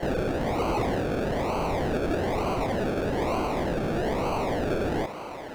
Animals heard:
Dusky Flycatcher, Mountain Chickadee, Red-breasted Nuthatch